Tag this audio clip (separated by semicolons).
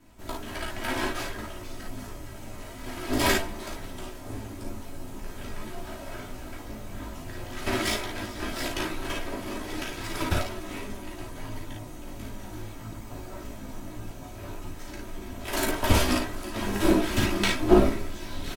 cage; design; hay; metal; moving; Sound